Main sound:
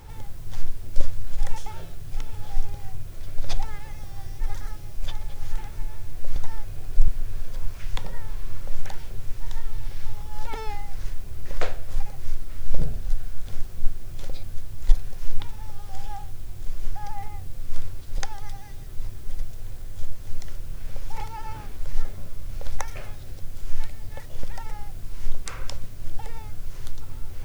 mosquito